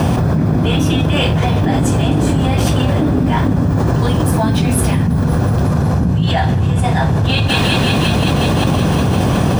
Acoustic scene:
subway